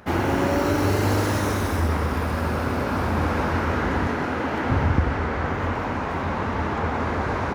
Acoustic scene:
street